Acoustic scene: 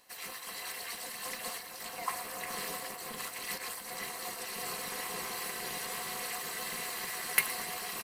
kitchen